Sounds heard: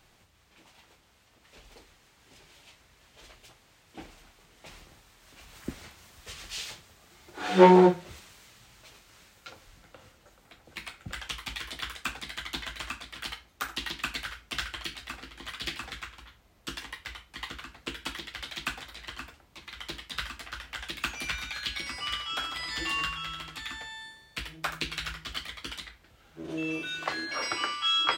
footsteps, keyboard typing, phone ringing